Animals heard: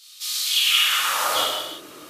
American Crow, Red-eyed Vireo